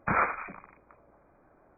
A splattering sound I made by quickly crumpling a piece of thin plastic that used to be wrapped around my donut :)
It's a very cool effect.
blood, liquid, plastic, sfx, smash, splat, splatter, violent